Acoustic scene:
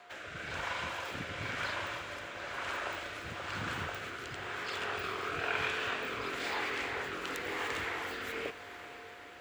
residential area